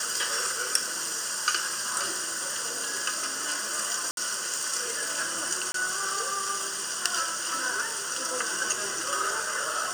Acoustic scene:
restaurant